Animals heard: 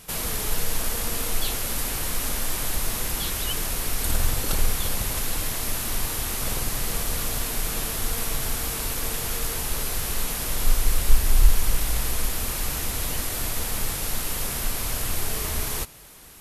Eurasian Skylark